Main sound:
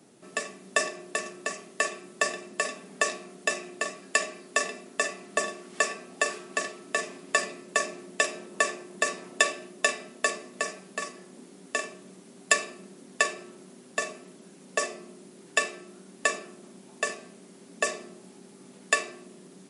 drip